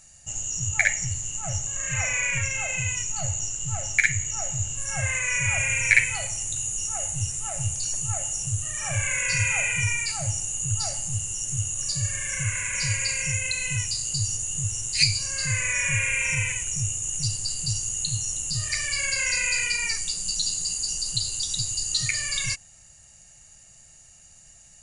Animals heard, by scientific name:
Dendropsophus nanus, Physalaemus albonotatus, Physalaemus cuvieri, Pithecopus azureus